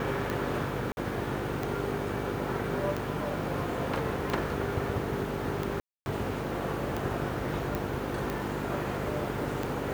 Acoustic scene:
residential area